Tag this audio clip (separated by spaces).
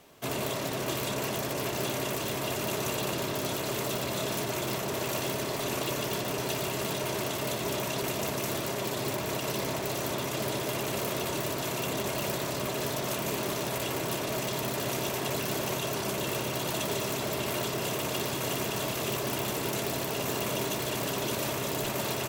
broken heater metal motor rattly